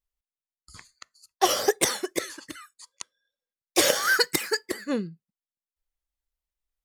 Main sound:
cough